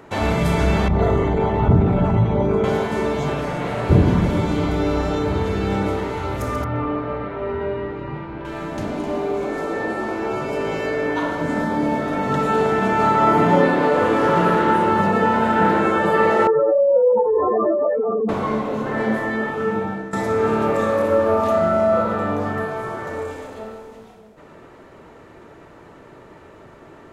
Big orchestra tuning in concert hall - 3 a's from oboe for basses, strings and winds. Olympus LS11
orchestra, oboe, strings, tuning, winds, doublebass